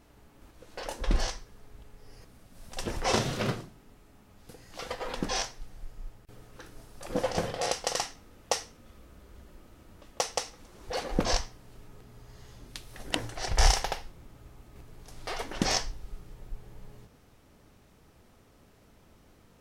Squeaky office chair
Some foley for sitting and getting up from an old office chair.
chair, office